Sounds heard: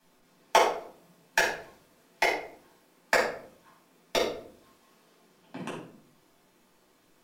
clapping, hands